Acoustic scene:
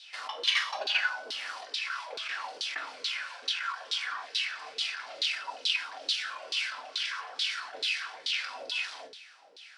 kitchen